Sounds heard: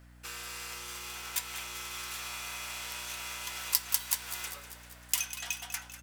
domestic sounds and home sounds